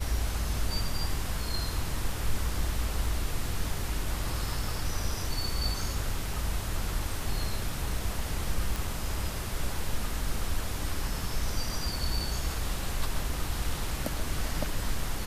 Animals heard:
Black-throated Green Warbler, Hermit Thrush